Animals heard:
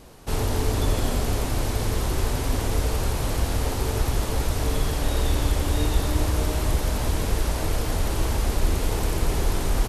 Blue Jay